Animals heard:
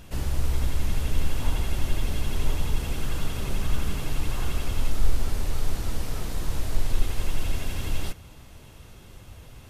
American Crow, Red-breasted Nuthatch